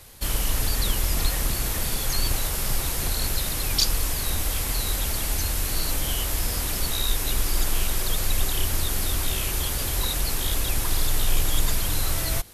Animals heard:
Eurasian Skylark, Warbling White-eye